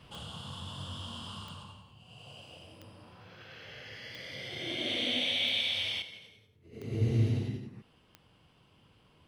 I made disgusting noises with my mouth to sound like a monster and did some pitch lowering and what not.
grrroooahhhhsuuguhhhh aaaaaaauhhh ggghhuuhaaa *monster for "use the sound file for whatever you want"